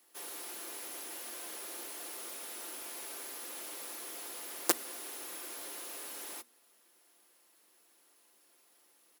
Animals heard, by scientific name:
Poecilimon zwicki